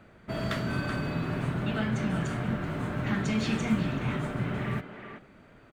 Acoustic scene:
bus